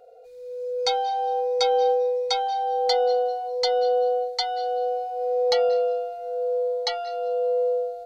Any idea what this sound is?
small music elements